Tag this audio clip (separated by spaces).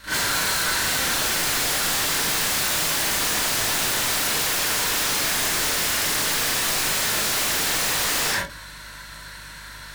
WINDOW INSTITUTE